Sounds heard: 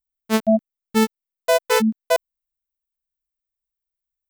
alarm